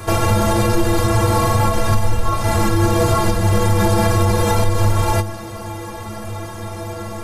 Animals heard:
Canada Goose